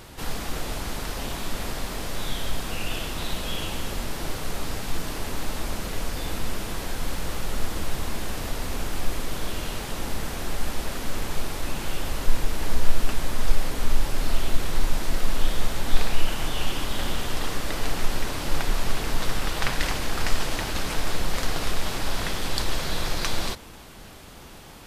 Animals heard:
Ovenbird, Red-eyed Vireo, Scarlet Tanager